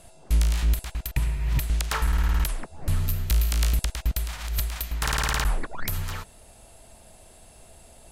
Glitch Loop 2
glitch, house, kick, snare, bpm, dubstep